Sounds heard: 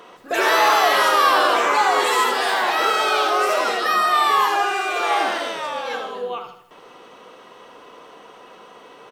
crowd, human group actions